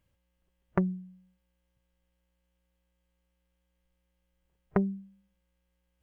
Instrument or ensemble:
electric guitar